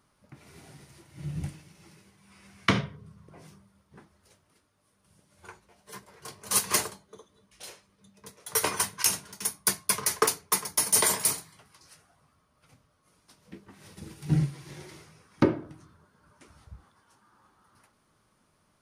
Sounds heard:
cutlery dishes, footsteps, wardrobe drawer open close